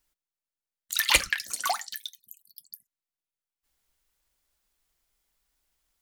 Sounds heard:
water